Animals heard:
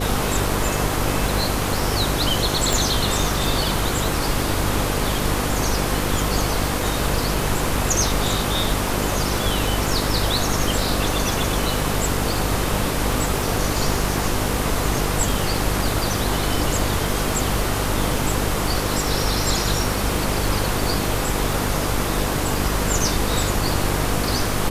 Dusky Flycatcher, Fox Sparrow, MacGillivray's Warbler, Mountain Chickadee, Red-breasted Nuthatch, Steller's Jay